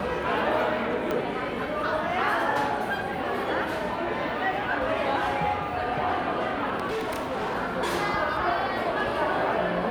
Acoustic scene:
crowded indoor